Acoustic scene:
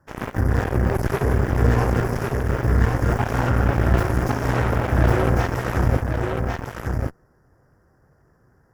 crowded indoor